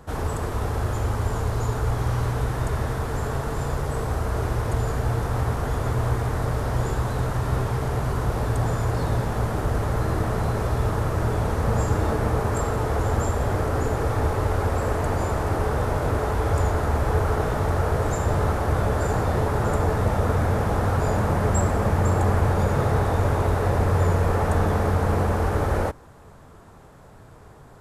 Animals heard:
Black-capped Chickadee